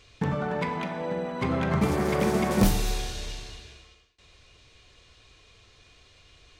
In the game Open Surge there is a logotype depicting the CC logo. This is a bit of music to acompany it.
commons, jingle, logo